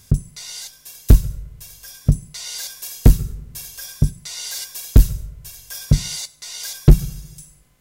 Machine Beat 1
Simple beat. Industrial theme.